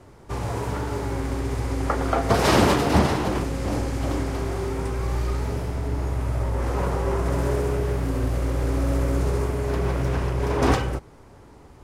A company is digging up big stones and old movement our street with CAT 312C to add new movement. Has lived with the sounds for about 2 months. Could not resist to record.
With a compressor I keep the peaks down
Recorder F4 Zoom
Microphones 2 CM3 Line Audio
Rycote Stereo Baby Ball´s as windshield
Software Audacity Wavelab